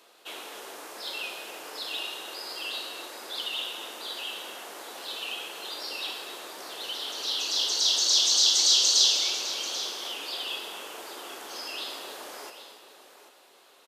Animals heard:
Ovenbird, Red-eyed Vireo, Scarlet Tanager